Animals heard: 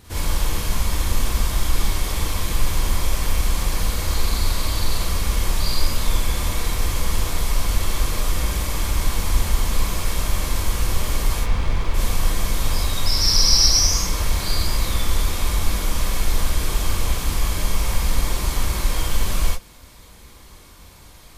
Black-throated Blue Warbler, Eastern Wood pewee, Pine Warbler